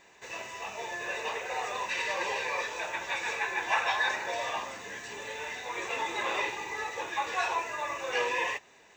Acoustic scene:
restaurant